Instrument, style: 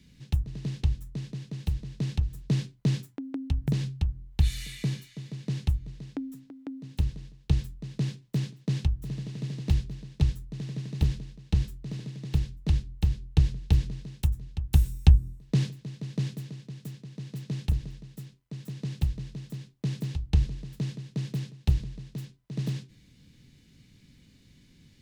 drum kit, rock